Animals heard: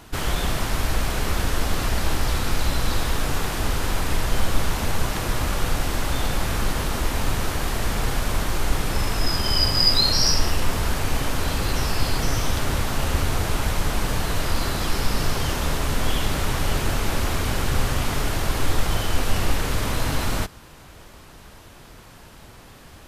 Black-throated Blue Warbler, Black-throated Green Warbler, Ovenbird, Red-eyed Vireo